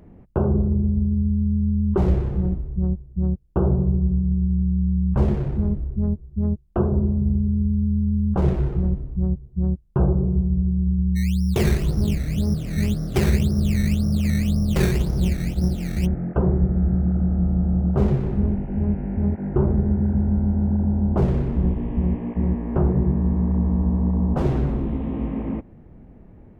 Atmospheric industrial loop #2
You can use this loop for any of your needs. Enjoy. Created in JummBox/BeepBox.